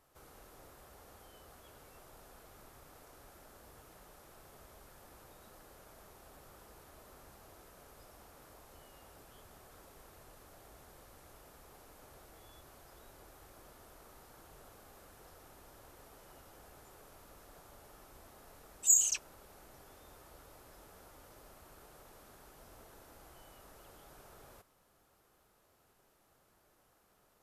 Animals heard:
American Robin, Hermit Thrush, Mountain Chickadee, unidentified bird